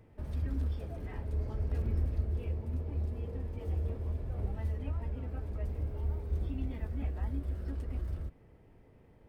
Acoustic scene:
bus